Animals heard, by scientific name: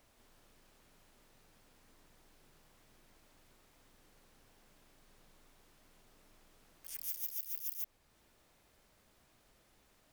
Parnassiana gionica